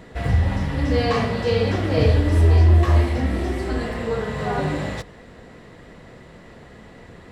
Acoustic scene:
cafe